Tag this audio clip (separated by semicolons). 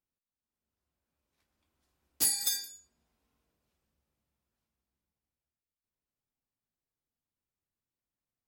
fall; foley; impact; knife; metal; sword